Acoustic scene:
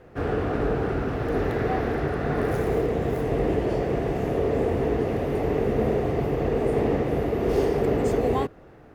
subway